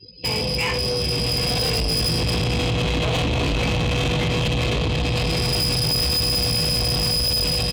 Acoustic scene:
subway